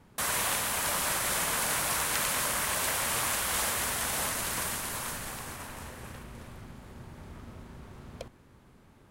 Day Fountain Stopping
Field recording of a water fountain stopping during the day.
day, field-recording, fountain, stopping, water